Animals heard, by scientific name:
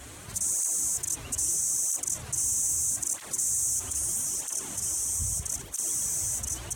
Atrapsalta corticina